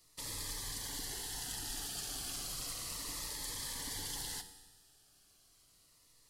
Cascading Water #1
Water Feature at Uni
field-recording, fountain, water